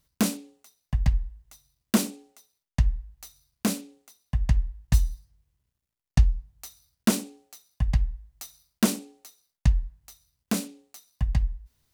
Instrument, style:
drum kit, hiphop